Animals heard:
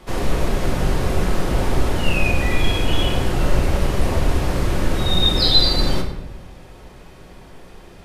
Hermit Thrush